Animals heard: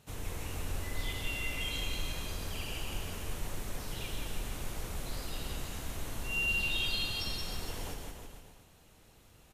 Black-throated Green Warbler, Hermit Thrush, Red-eyed Vireo